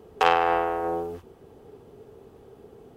Jew's harp single hit
folk, folklore, jews-harp, lips, mouth-harp, tongue, vargan